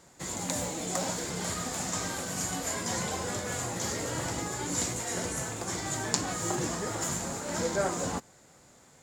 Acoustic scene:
crowded indoor